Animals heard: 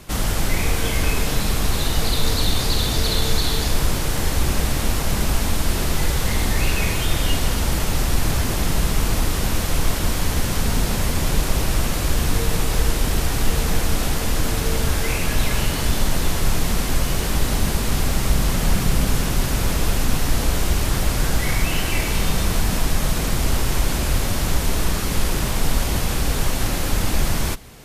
Ovenbird, Swainson's Thrush